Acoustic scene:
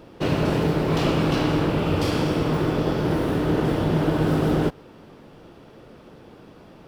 subway station